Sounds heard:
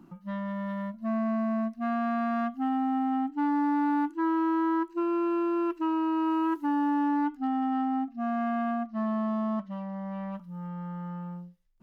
wind instrument and woodwind instrument, musical instrument, music